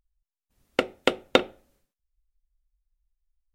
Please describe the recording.
Short recording of knocking a plastic cup against a wooden door.